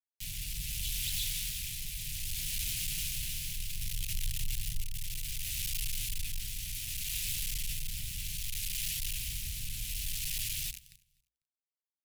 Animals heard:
House Finch